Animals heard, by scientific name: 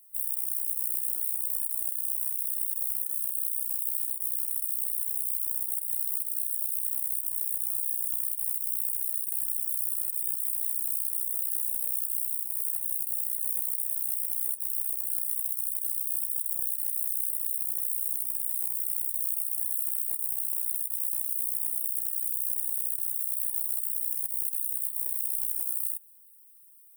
Roeseliana ambitiosa